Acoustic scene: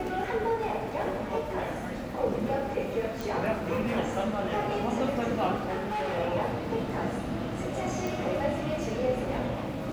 subway station